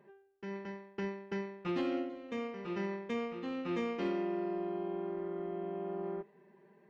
Blues for the masses 05
Jazz or blues piano samples.